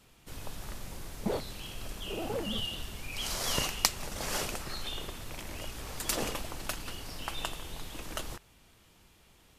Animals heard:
Red-eyed Vireo, Scarlet Tanager